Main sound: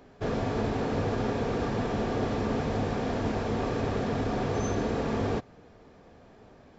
fan